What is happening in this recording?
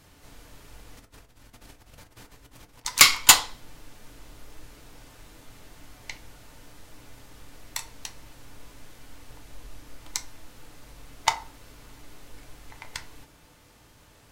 Gun safety check and loading
CZ 75 SP-01 Shadow
gun, pistol, rifle